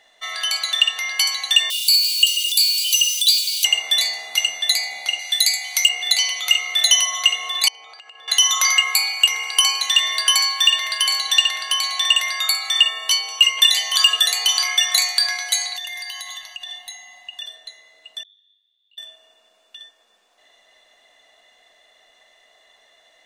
circular windchimes
recorded using Zoom H4n